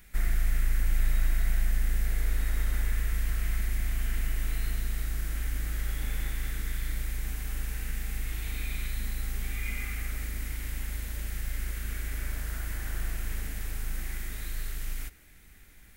helicopter over courtyard Dresden Kunsthaus
dresden, kunsthaus